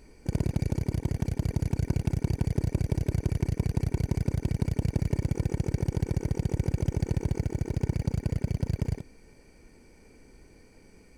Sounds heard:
drill, power tool, tools